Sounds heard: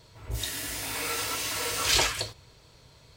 running water